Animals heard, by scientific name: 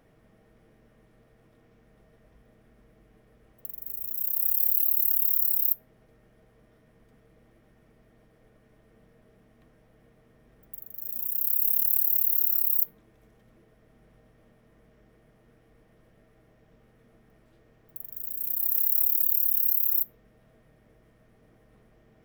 Saga hellenica